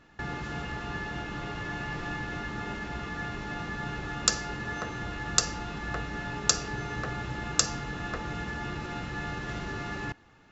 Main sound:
valve